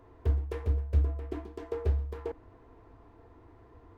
djembe loop 13
Djembe loop (well loopable). Recorded with binaural mics + CoreSound 2496 + iRiver H140, from 1m distance.
you can support me by sending me some money:
funky, fast, percussion, djembe, drum, loopable, 110-bpm, loop, riff, african, hand, acoustic